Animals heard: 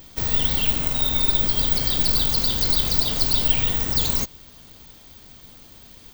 Black-and-white Warbler, Black-capped Chickadee, Ovenbird, Red-eyed Vireo